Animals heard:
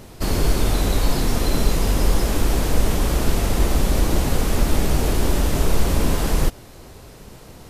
Winter Wren